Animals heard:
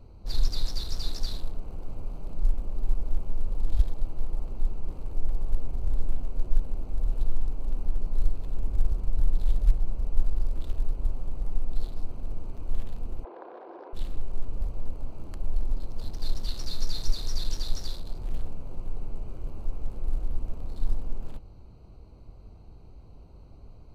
Ovenbird, Red-eyed Vireo